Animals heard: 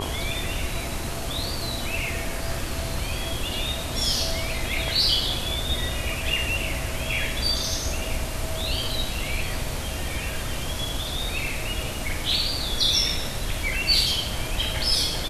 Eastern Wood-Pewee, Gray Catbird, Great Crested Flycatcher, Veery